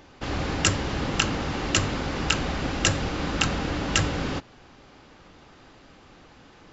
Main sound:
valve